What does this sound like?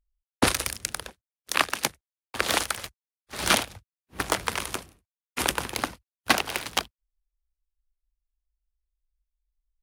steps on a wood branch - actions
Some Fieldrecordings i did during my holidays in sweden
Its already edited. You only have to cut the samples on your own.
For professional Sounddesign/Foley just hit me up.
twig, tree, wood, crack, walking, Field-recording, crunch, breaking, twigs, break, steps, pop, branch, snap, snapping, stick